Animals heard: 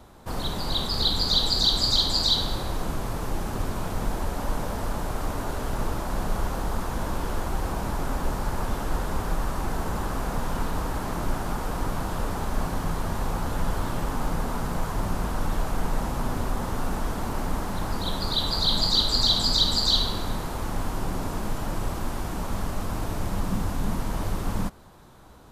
Ovenbird